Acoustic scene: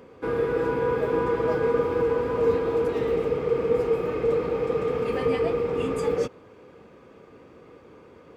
subway